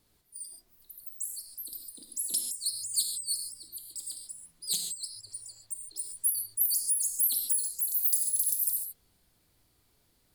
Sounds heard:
bird, wild animals, animal